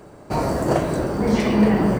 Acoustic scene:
subway station